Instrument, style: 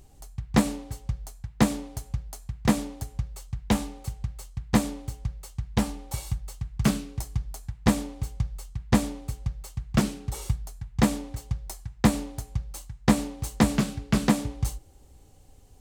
drum kit, rock